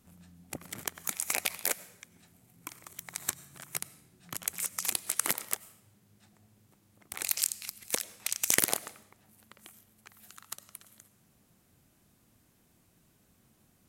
Candy Wrapper Foley!